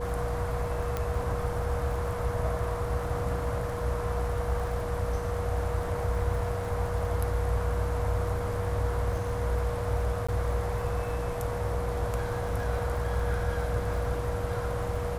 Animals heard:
American Crow